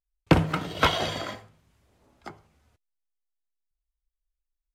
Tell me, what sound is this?
Platos en la mesa
They were putting the dishes on the table and I thought the sound was particular so I recorded it.